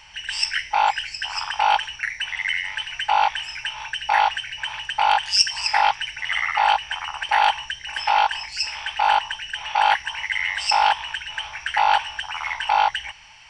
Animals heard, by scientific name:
Dendropsophus minutus, Leptodactylus podicipinus, Phyllomedusa sauvagii, Pithecopus azureus, Scinax fuscovarius